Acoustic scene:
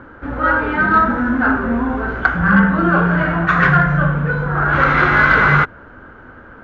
cafe